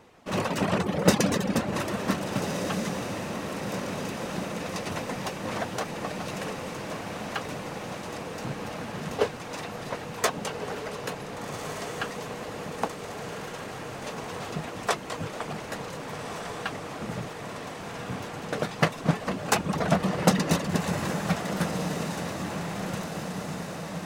This is a montage of three layers of monaural shotgun recordings made with a Sanken CS3e on a Roland R-26. The recordings were made in a distribution center of Honda parts in Ghent harbour on 15th of january 2015. The montage was done in Reaper.